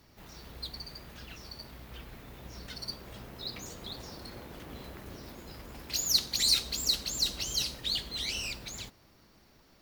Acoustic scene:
park